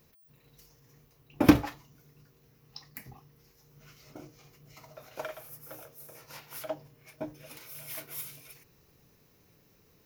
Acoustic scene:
kitchen